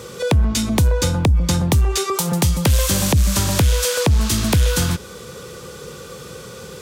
Future Rave 128bpm
This sound was created with layering and frequency processing.
BPM 128
Background, Dance, Electronic, Future, Melody, Synthesizer